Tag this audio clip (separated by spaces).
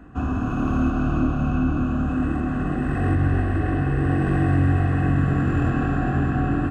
ambient creepy horror loop scary sinister spooky suspense terrifying terror thrill weird